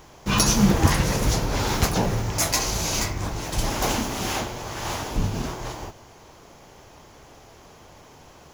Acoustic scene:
elevator